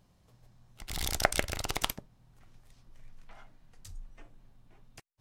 card flipping
Flipping a stack of 3" x 5" cards at various speeds. Recorded with a Neumann TLM 103.